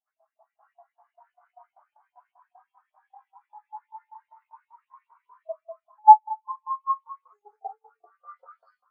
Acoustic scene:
elevator